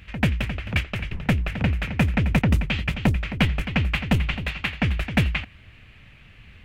Kim Drums
drums made in FL processed through a Dub. Sliced through a slicer.....
ambient, drums, dub, glitch, katlike, processed, uhm